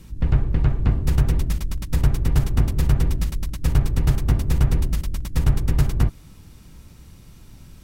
Music made 100% on LMMS Studio. Instruments: Tom, brushes and bassdrum acoustic.